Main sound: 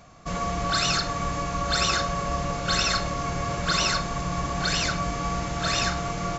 slide rail